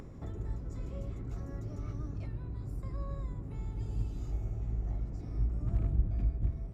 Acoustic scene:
car